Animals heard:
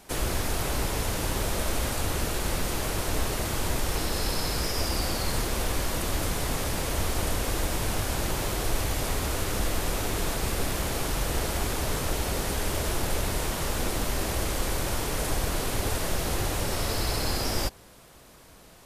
Orange-crowned Warbler